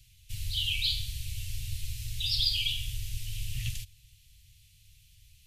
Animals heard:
Red-eyed Vireo